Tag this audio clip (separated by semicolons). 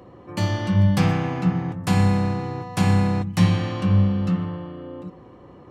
acoustic; music; loop; podcast; background; piano; instrumental; pattern; stereo; jingle; trailer; guitar; sound; nylon-guitar; send; radio; movie; broadcast; interlude; instrument; melody; clean; radioplay; intro; mix; strings; chord; sample